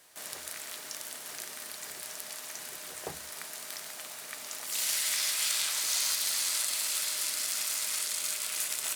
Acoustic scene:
kitchen